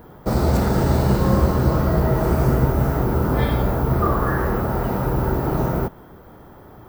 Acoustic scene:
elevator